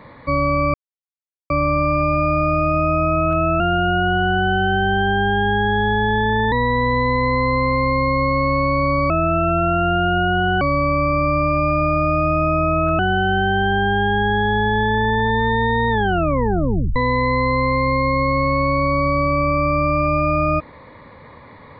Rising Shepard tone 60sec (take 2)
This is a smoothly rising Shepard tone that I created using Adobe Audition 3's tone generator. I generated the tone as sine waves in 7 different octaves and mixed the results together. The period of repetition is 10 seconds.
(This is a second version in which I removed the phase variance, making the sound monophonic for all practical purposes).
mono, phase, rising, shepard, sine, sine-wave, tone